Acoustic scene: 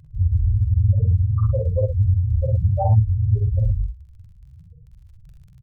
car